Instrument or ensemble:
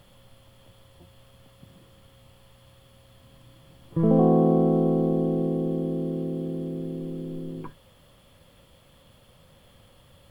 electric guitar